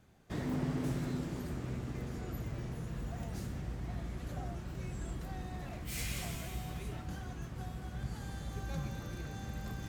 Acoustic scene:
street